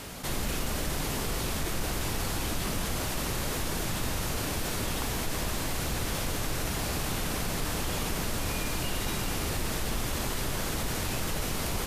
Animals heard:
Hermit Thrush